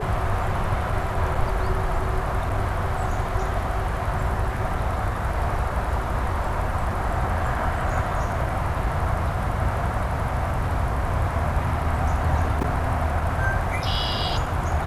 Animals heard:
Red-winged Blackbird